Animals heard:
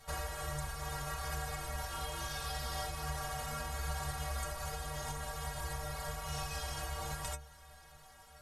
Gray Catbird